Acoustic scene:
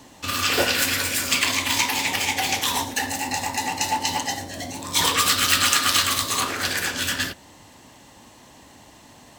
restroom